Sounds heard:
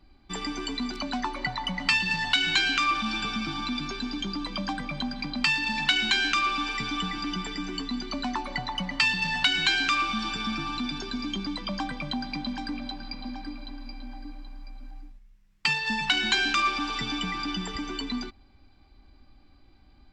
phone ringing